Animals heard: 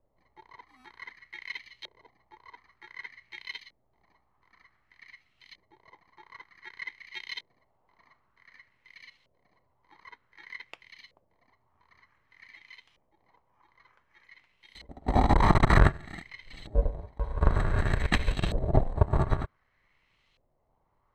Yellow-breasted Apalis